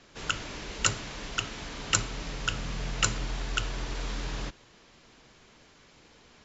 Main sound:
valve